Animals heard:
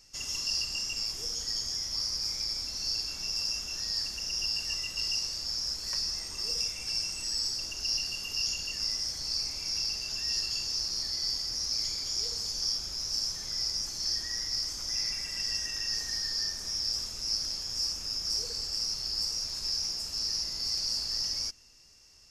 Amazonian Motmot, Black-faced Antthrush, Hauxwell's Thrush